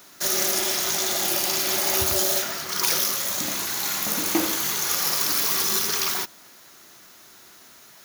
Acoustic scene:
restroom